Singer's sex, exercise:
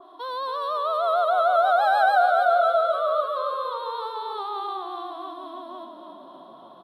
female, scales